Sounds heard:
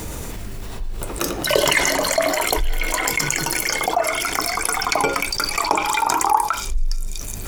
liquid